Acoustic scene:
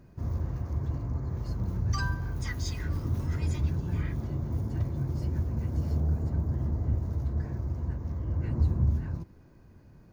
car